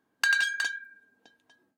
Clink of bottles of spirit.